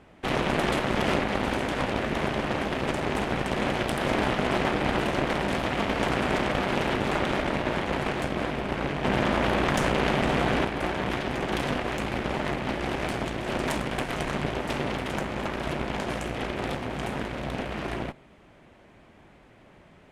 Night Rain on an Indoor Skylight
An evening rain recorded from living room indoors on a Zoom H4N - cleaned up in Audacity. Enjoy!